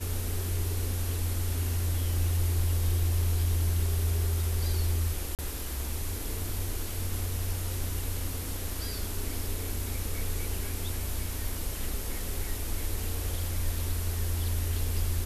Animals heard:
Erckel's Francolin, Hawaii Amakihi, House Finch